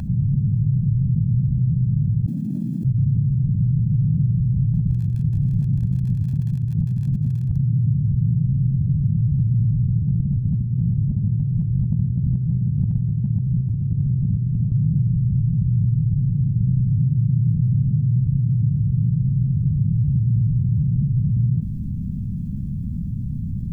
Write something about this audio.
active drone (bass)
"active" drone with lots of low-end movement.
active, bass, drone, low-end, movement